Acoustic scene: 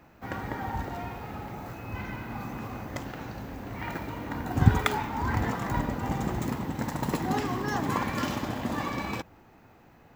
park